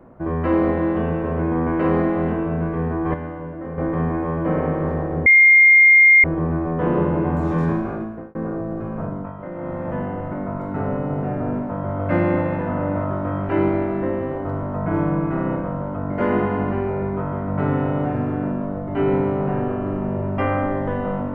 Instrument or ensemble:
solo piano